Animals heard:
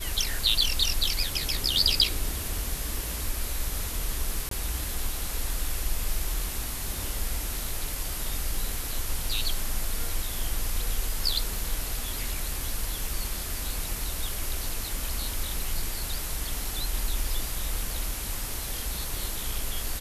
Eurasian Skylark